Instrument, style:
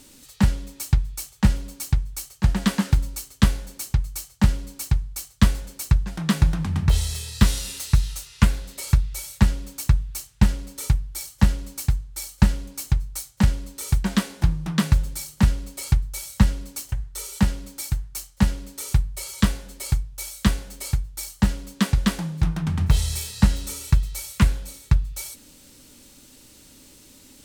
drum kit, dance